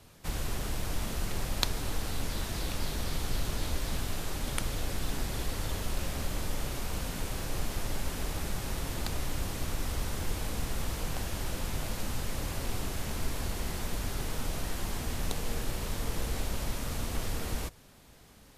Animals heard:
Ovenbird